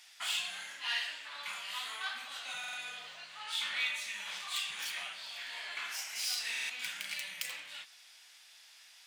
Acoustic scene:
cafe